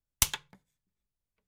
Wood Snap 4
broken-bone, hurt, pain, sharp, snap, wood